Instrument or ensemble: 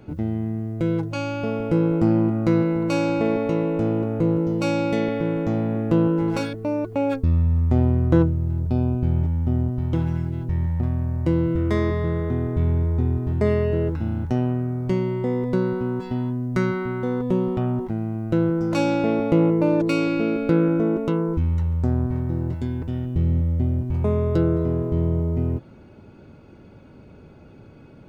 acoustic guitar